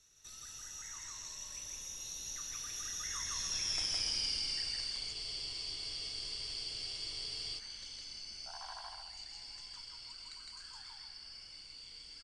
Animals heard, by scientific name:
Leptodactylus fuscus, Phyllomedusa sauvagii